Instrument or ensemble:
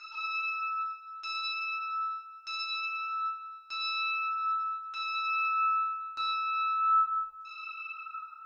oboe